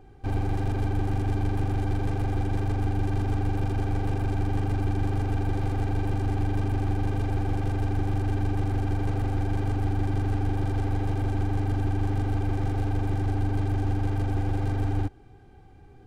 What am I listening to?
precession demo 4
60 seconds drone made with "precession", a drone generator I'm building with reaktor.